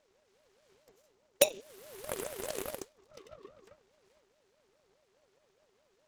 water sink turn tap quick short thud squeak water run a little
recorded with Sony PCM-D50, Tascam DAP1 DAT with AT835 stereo mic, or Zoom H2